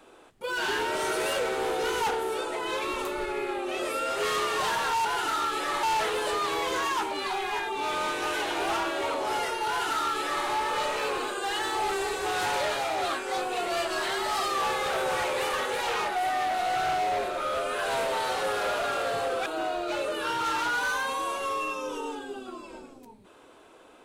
Group of people enthusiastically booing.
angry-audience, angry-mob, boo, booing, boos, mad-crowd, screaming, yelling